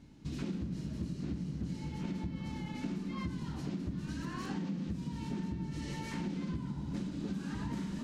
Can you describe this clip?
subwaymusic-NY1994
A group of live performers busking in the NY time square subway station in 94.
Was on my way out when we came across this whole marching band and dance troupe doing their thing, it was huge! After a while we went off looking for the correct exit in the maze of stairs and tunnels of the station.